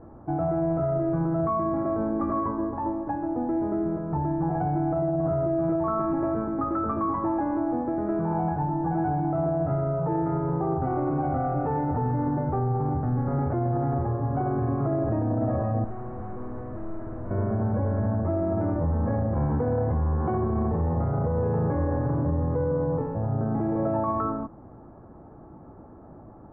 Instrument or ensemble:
solo piano